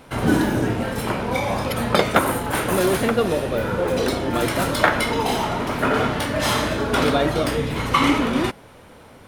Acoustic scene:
crowded indoor